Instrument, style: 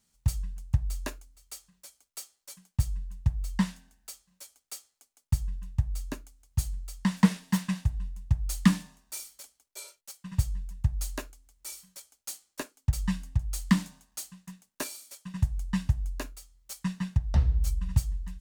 drum kit, funk